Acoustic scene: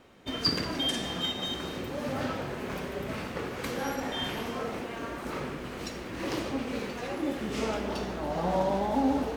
subway station